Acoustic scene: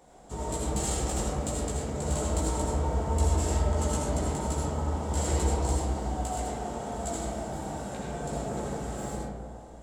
subway